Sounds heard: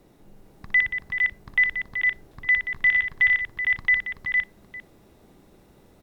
telephone, alarm